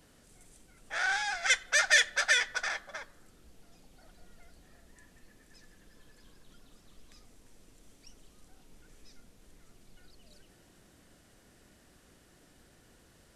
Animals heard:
Erckel's Francolin, Hawaii Amakihi